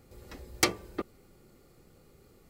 Electric Swtich - Short 3
Bathroom Light switch
bathroom, light, switch